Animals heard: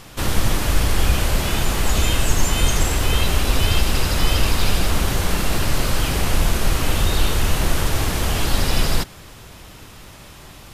Black-and-white Warbler, Black-throated Blue Warbler, Dark-eyed Junco, Red-breasted Nuthatch, Red-eyed Vireo